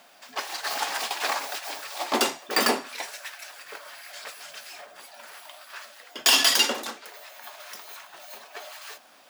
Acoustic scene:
kitchen